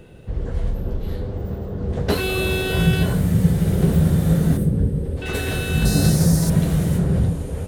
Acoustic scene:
bus